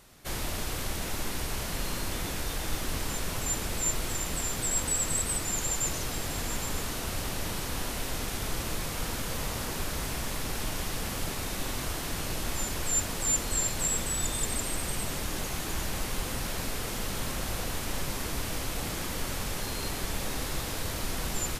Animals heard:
Golden-crowned Kinglet, Mountain Chickadee